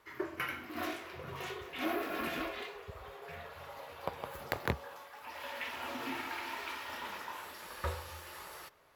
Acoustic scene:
restroom